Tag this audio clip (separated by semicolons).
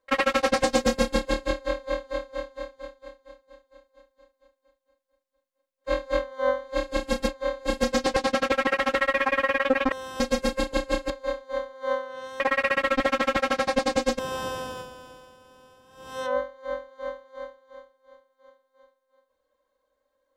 fx; plugin; synth; vst